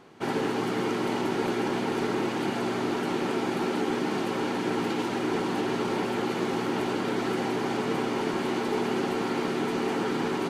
Microwave sounds
Opening the door; closing the door; pushing some buttons; the microwave running; and the piercing beep to let you know it's finished.
Recorded for the visual novelette/FMV game, "Who Am I?"
beep, beeping, buzz, buzzing, cook, door, drone, food, hum, humming, microwave, microwaving, run, running